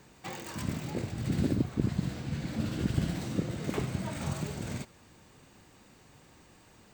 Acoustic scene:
park